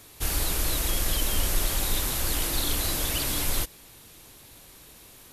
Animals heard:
Eurasian Skylark